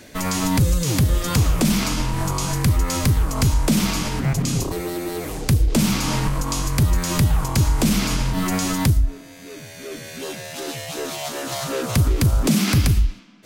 Likrakai Template 01
Here's a few loops from my newest track Likrakai! It will get filthier and filthier....i promise ;)